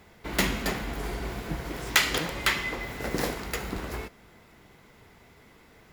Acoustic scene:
subway station